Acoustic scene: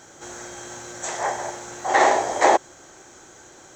subway